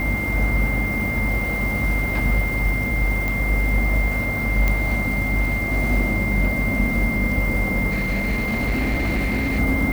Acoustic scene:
street